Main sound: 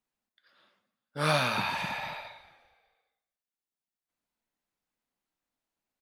sigh